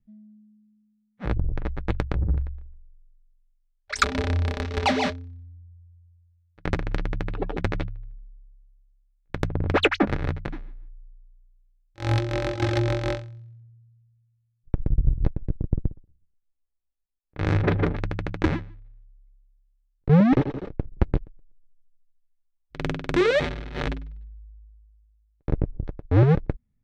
Generative UISciFiSource Practice20220417
Retro sci-fi one shots made in VCV rack.
UI, abstract, digital, effect, electric, electronic, future, fx, glitch, sci-fi, scifi, sfx, sound-design, sounddesign, soundeffect, synth